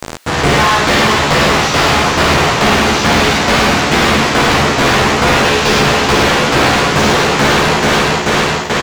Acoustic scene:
subway